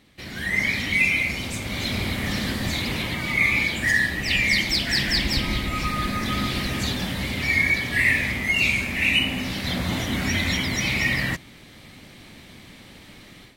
Springs Birds Mexico City Feb 2013
Bird Springs in the City of Mexico, Recorded with my Tascam DR-5
February-2013-spring, Nature-in-the-Asphalt-Jungle, birds, birds-in-Mexico-City-morning